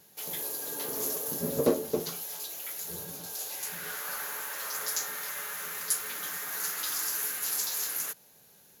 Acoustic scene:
restroom